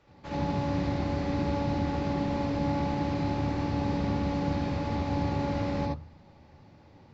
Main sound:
fan